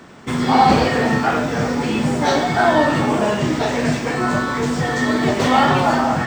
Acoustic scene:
cafe